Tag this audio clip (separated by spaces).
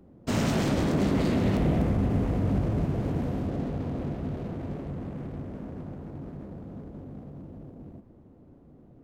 Missle Launch Rocket